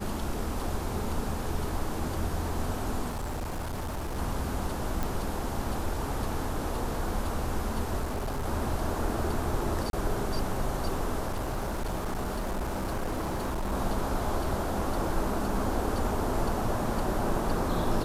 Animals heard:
Ovenbird